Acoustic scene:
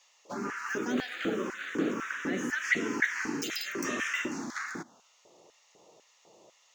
crowded indoor